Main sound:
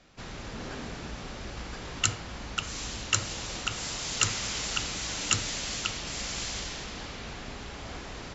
valve